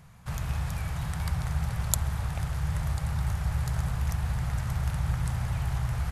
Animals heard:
Baltimore Oriole